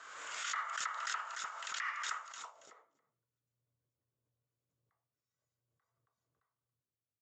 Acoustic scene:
kitchen